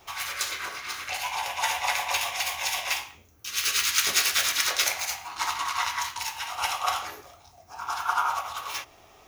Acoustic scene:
restroom